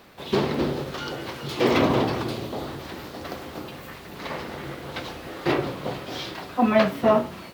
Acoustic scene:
elevator